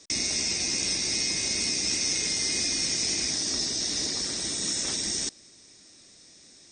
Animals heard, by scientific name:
Psaltoda plaga